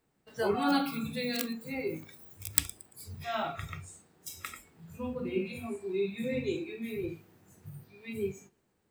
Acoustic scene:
cafe